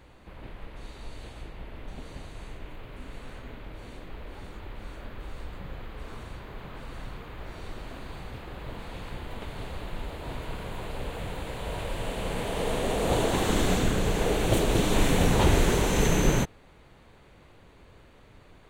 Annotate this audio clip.
Train arriving and departing, Khotkovo station around 18.30 10 Oct 2021
binaural, locomotive, Moscow, passing, railroad, rail-way, region, trains